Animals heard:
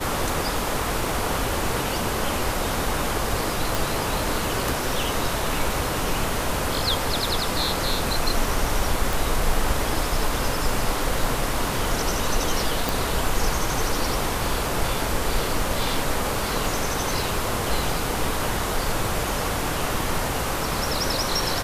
Dusky Flycatcher, Green-tailed Towhee, MacGillivray's Warbler, Mountain Chickadee, Steller's Jay, Western Tanager